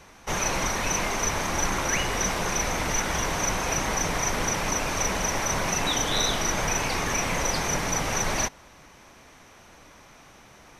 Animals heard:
Slate-colored Boubou